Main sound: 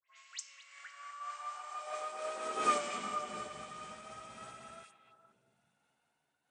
valve